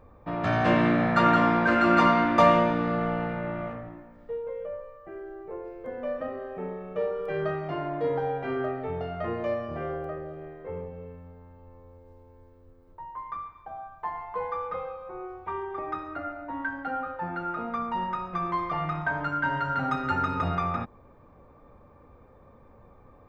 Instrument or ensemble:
solo piano